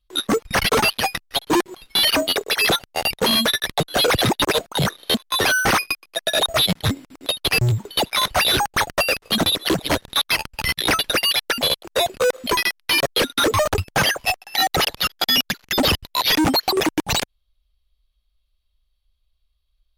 speak and math on craaaaack
a, ass, bent, crack, glitch, into, math, mean, noise, serious, shredding, speak